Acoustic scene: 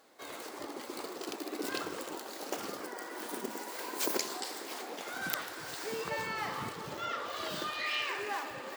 residential area